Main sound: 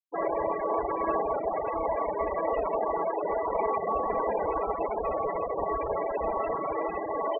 fan